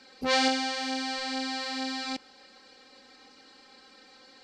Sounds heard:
accordion, musical instrument, music